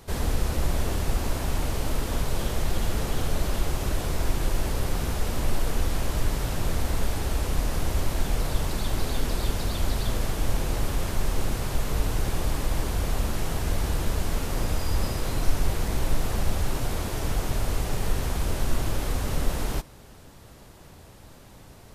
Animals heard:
Black-throated Green Warbler, Ovenbird